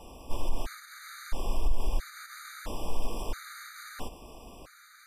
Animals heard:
Canada Warbler